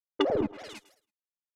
Arpeggiated Bleep With Delay
This was created by me using NI Massive within Renoise.